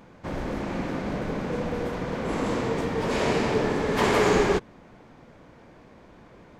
Moscow down to the subway
Moscow, going under[ground], 17-Aug-2009
metro, moscow, subway